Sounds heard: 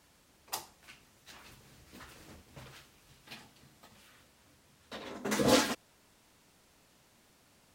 footsteps, light switch, toilet flushing